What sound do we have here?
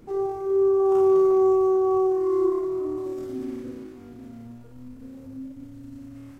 Boris Extended Moan
Our Alaskan Malamute puppy, Boris, recorded inside with a Zoom H2. He is apt to moan in the morning when my wife leaves.